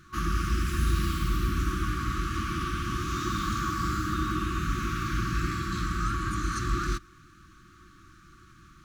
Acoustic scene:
street